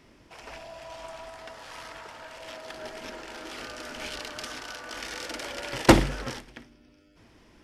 An old electric roller shutter getting stuck. This is a small PVC shutter that is installed at a French window door at my house. The motor shutter gets stuck most of the time when we open the shutter, either due to lack of torque or due to lack of lubrication of the guides. This time is no different. The shutter opens, gets stuck, the switch is turned off (the click you hear is the relay actuating) and then is switched on for closing.
shutter, window